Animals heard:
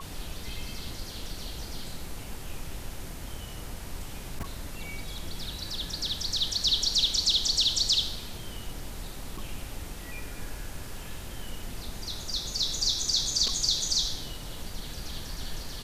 Ovenbird, Wood Thrush